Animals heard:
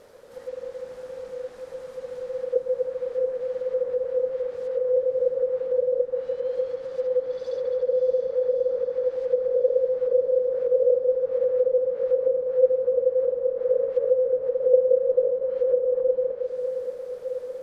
Eastern Wood pewee, Pine Warbler